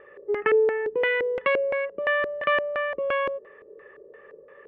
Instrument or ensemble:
electric guitar